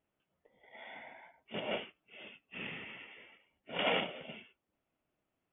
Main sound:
sniff